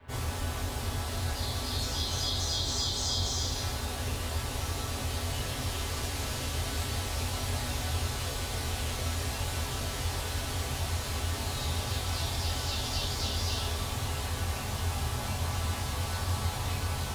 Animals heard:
Ovenbird, Red-winged Blackbird